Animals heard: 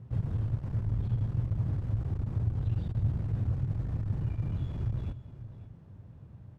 Hermit Thrush, Red-eyed Vireo